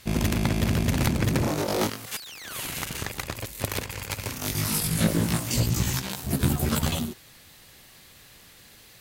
Sounds developed in a mix of other effects, such as electric shocks, scratching metal, motors, radio and TV interference and even the famous beetle inside a glass cup.